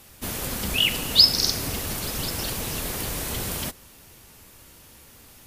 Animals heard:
Red-backed Scrub-Robin